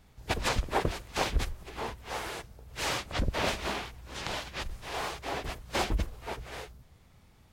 shuffling in tennis shoes on carpet
Two people working quietly on carpet while wearing tennis shoes.